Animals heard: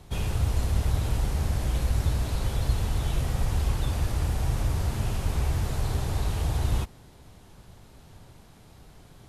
Red-eyed Vireo, Veery